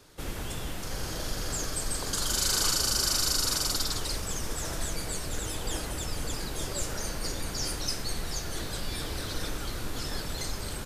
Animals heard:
Blackburnian Warbler, Red Squirrel